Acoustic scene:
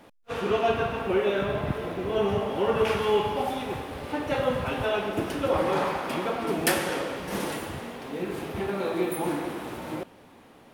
subway station